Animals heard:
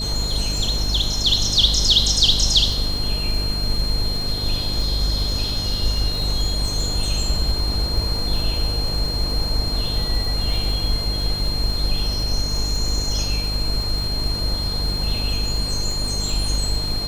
Blackburnian Warbler, Hermit Thrush, Northern Parula, Ovenbird, Red-breasted Nuthatch, Red-eyed Vireo